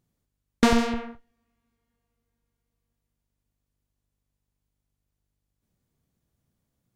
seq-sawbass mfb synth - Velo127 - 058 - a#2
A sawbass sound recorded from the mfb synth. Very useful for stepsequencing but not only. Velocity is 127.